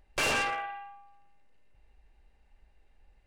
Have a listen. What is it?
Metallic Clang
Could be used for a hammer banging against metal.
metal, steel, hit, bonk, blacksmith, impact, clang, ting, iron, clonk, metallic